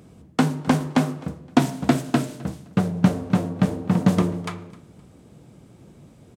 trapam ta poum
acoustic, drum